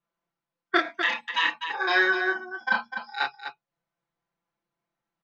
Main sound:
laughter